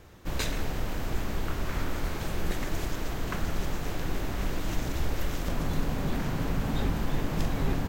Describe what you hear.
Susilauma, sudet vikisevät ja ärhentelevät / A pack of wolves, squeaking and yapping further away
Pieni susilauma. Etäistä, kaikuvaa haukkua ja ärhentelyä, vikinää.
Paikka/Place: Suomi / Finland / Ähtäri
Aika/Date: 21.04. 1994
Susi, Wildlife, Field-Recording, Yle, Wolf, Tehosteet, Yleisradio, Suomi, Wild-Animals, Finnish-Broadcasting-Company, Finland, Soundfx, Animals